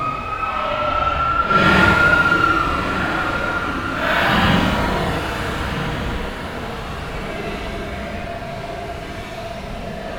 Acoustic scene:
crowded indoor